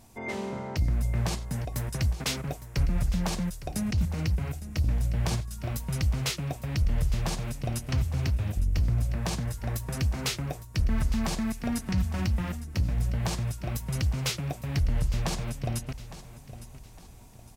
A beat with drum and bass
Check it out!